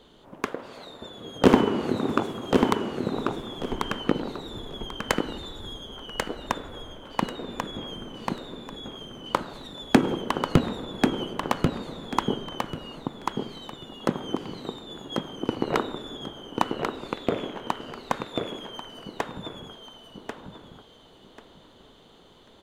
Ilotulitus Uudenvuoden aattona pienellä paikkakunnalla. Ilotulitusrakettien pauketta, välillä voimakkaita paukkuja. Joitain kaukaisia ihmisääniä.
Paikka/Place: Suomi / Finland / Vihti, Nummela
Aika/Date: 31.12.1992